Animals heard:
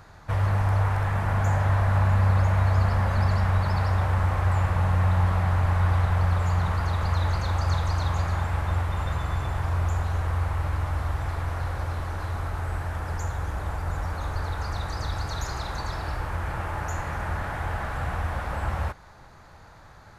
Common Yellowthroat, Northern Cardinal, Song Sparrow